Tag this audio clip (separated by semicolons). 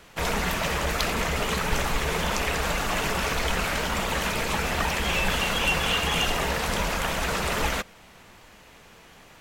brook; creek; flowing; river; small; stream; water